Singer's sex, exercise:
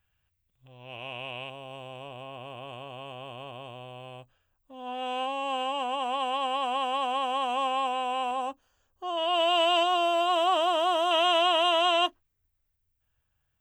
male, long tones